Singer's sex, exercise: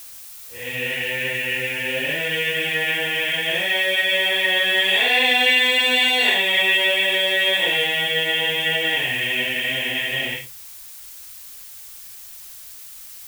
male, arpeggios